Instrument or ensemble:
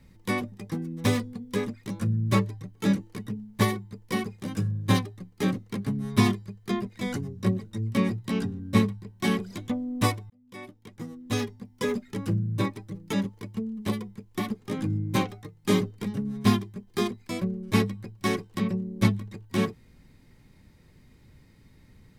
acoustic guitar